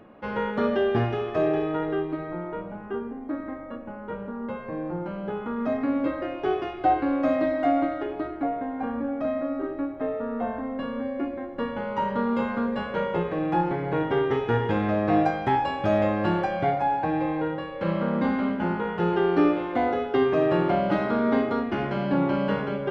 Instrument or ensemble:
solo piano